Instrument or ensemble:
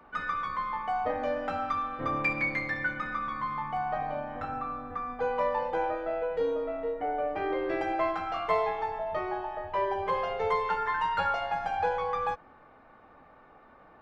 solo piano